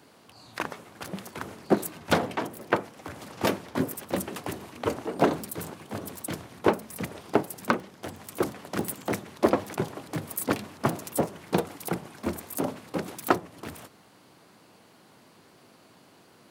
Running On Boardwalk
recorded on a Sony PCM D50
xy pattern